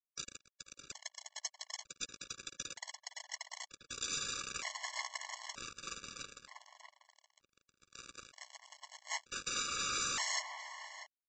ford mustang v8 rear 2
engine, v8